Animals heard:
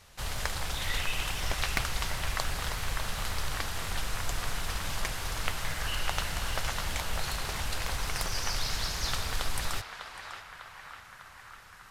Chestnut-sided Warbler, Wood Thrush